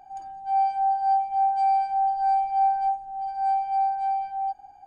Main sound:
alarm